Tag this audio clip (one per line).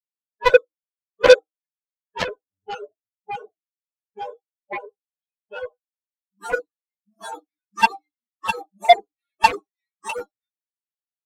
Audacity
dog
robot